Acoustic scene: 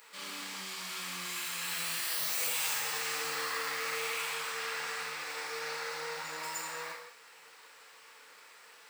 street